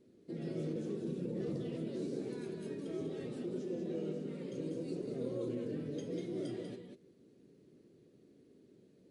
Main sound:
speech